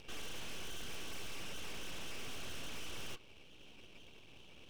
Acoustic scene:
elevator